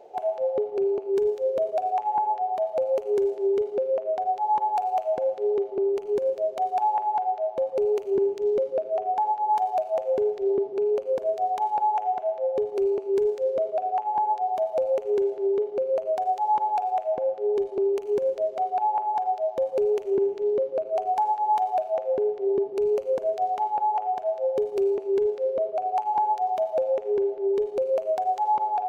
Ascending and descending frequencies 05 - Reverb
Created using Audacity
200ms intervals